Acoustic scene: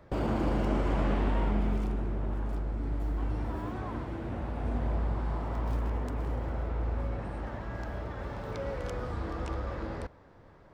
street